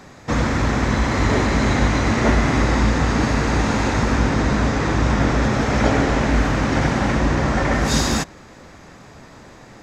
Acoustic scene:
residential area